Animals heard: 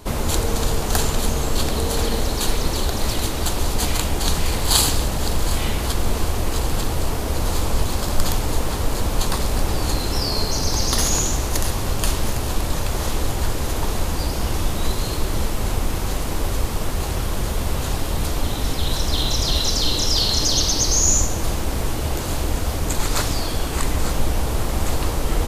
Black-throated Blue Warbler, Blackburnian Warbler, Eastern Wood pewee, Ovenbird